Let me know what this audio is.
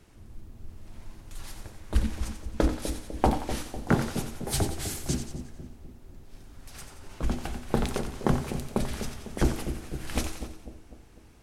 sfx flipflops auf parkett 01
Walking with flipflops on wooden floor
running, walking, steps